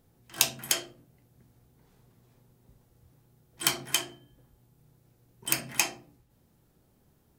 Light pull string
Me pulling a string to turn a light on and off.